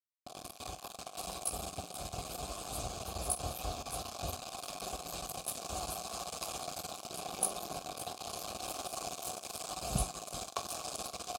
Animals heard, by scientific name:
Pholidoptera griseoaptera